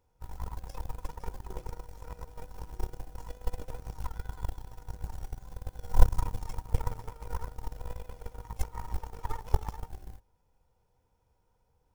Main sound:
mosquito